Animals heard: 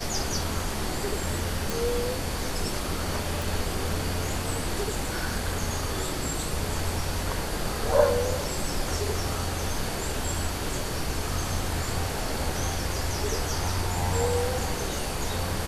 Andean Motmot, Slate-throated Redstart